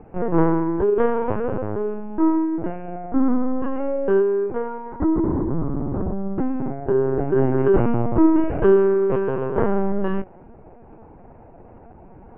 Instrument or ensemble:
solo piano